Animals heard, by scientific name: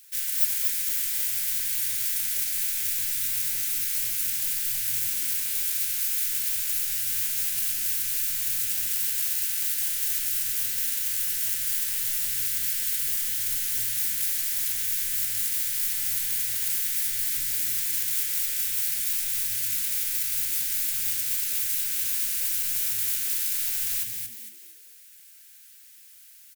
Odontura glabricauda